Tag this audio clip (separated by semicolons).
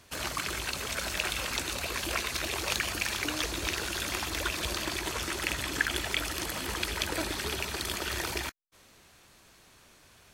fountain; water; field-recording